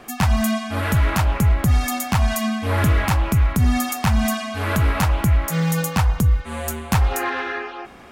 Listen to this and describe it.
Super-Tech-Man
clubby type sound recorded at 125bpm.This reminds me of canoeing at night.